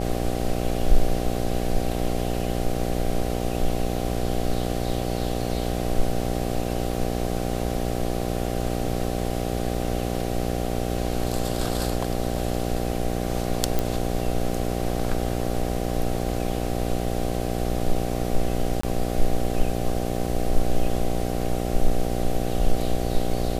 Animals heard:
Ovenbird